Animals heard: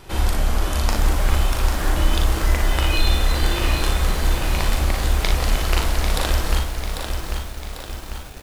Hermit Thrush, Red-breasted Nuthatch